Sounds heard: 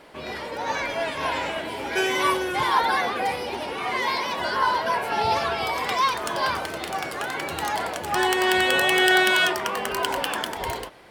crowd, human group actions